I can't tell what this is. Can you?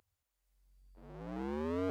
reverse bass
just a reversed 808